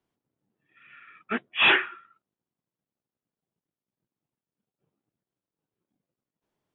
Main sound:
sneeze